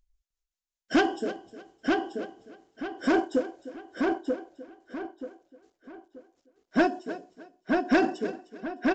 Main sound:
sneeze